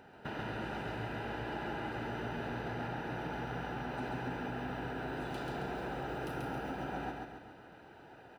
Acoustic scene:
subway station